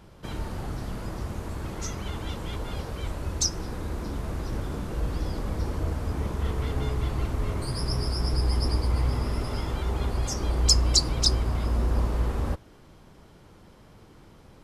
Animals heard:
Crimson-fronted Parakeet, Rufous-capped Warbler, Tropical Kingbird